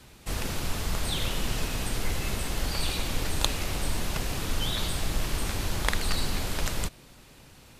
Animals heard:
Blue-headed Vireo